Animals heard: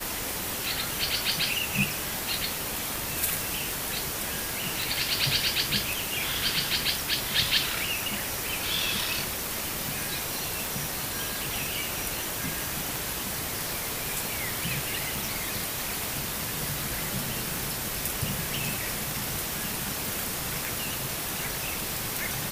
Common Bulbul